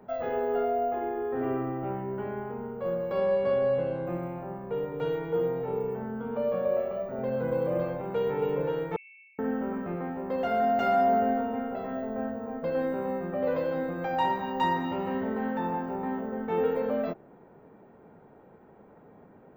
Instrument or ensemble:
solo piano